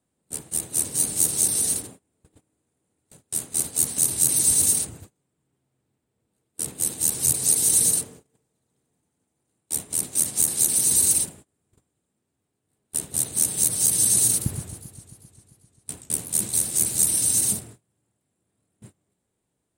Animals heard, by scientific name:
Chorthippus dorsatus